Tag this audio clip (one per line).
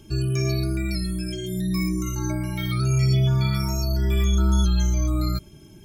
scientifically
bass
loop
ambient